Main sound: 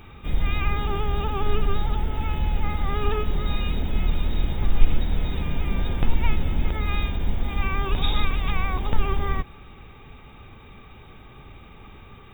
mosquito